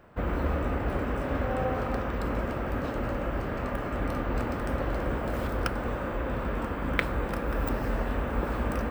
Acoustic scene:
residential area